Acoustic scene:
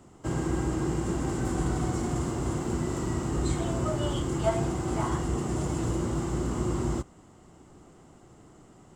subway